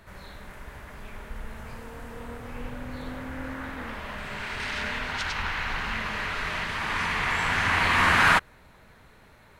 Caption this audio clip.
Car Passing, Multi, A
Raw audio of two cars passing close to the recorder; one from left to right, and the other from right to left. The car passed approximately 2 meters from the recorder.
An example of how you might credit is by putting this in the description/credits:
The sound was recorded using a "H6 (MS) Zoom recorder" on 25th January 2018.